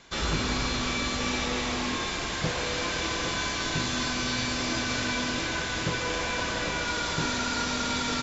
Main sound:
slide rail